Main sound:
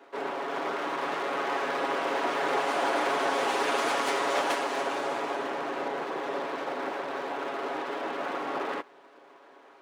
car